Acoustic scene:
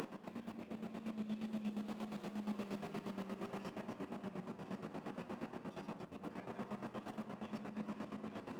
bus